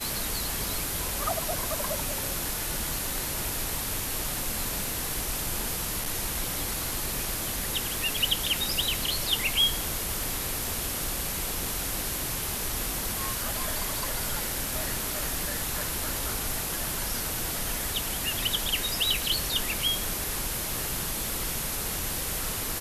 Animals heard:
House Finch, Wild Turkey